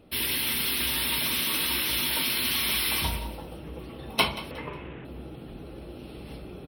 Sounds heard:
light switch, running water